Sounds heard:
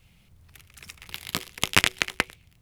crack